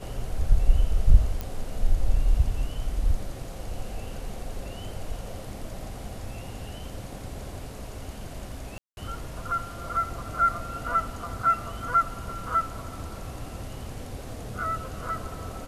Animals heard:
Canada Goose